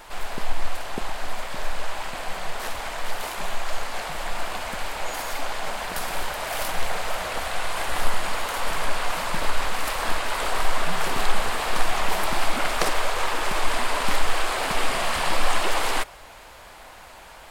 A walk / Paseo
Awaking in the nature, walking with my dog, discovering our footstep sounds on different ground… then the river, the water… birds beginning chanting and an old truck sounds far away.
Despertando en la naturaleza, dando un paseo con mi perro, descubriendo el sonido que producen nuestros pasos en distintos suelos… entonces llegamos al río, el agua… los pájaros comienzan a cantar y el sonido de un viejo camión se oye en la lejanía
Recorder: Tascam DR40 (internal mics – XY position – with windshield)
campo, pasos, naturaleza, tascam-Dr-40, phonography, montaa, cazorla, footsteps, walk, perro, nature, dog, paseo, field-recording, recorder